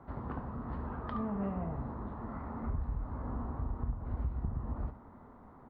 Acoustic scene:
park